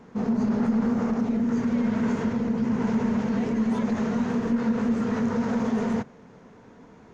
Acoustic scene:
subway